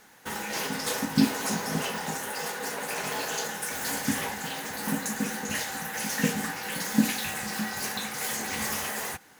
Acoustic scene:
restroom